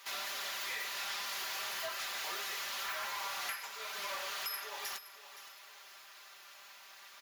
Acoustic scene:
restaurant